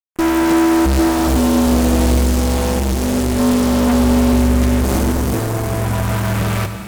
This is an impression of earth. It is created with the Clavia Nord Micro Modular and processed with a Boss SE-50. 'Earth' contains mainly harmonic elements which represent the repetitive aspects of the earth, like days, years and the place is has in the solar system. 'Earth' is affected by water, wind and fire.
ambient, elements, impression, soundscape, synthesizer, competition, earth